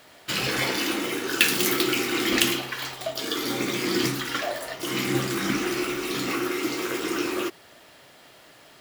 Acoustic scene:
restroom